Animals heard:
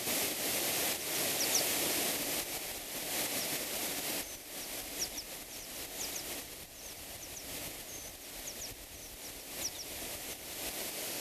American Pipit